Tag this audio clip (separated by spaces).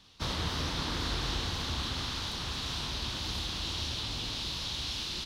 birds city field-recording binaural sparrows roosting